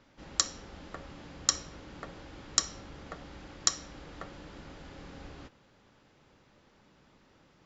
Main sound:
valve